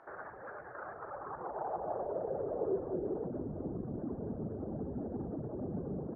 underwater loop1
A watery rumble, made using roughly the same process as ambient_loop2 but with more editing.
water, loop, rumble, underwater, ambient